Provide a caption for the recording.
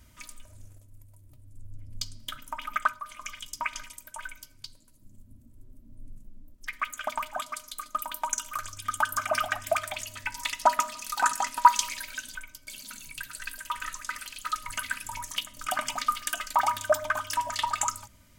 20190102 Spraying Water into the Toilet 04
Spraying Water into the Toilet
bathroom, plumbing, spray, toilet, water